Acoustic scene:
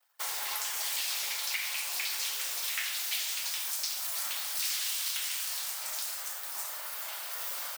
restroom